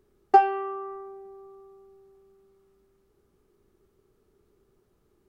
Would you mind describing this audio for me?
Hard plucking of the G string on a banjolele.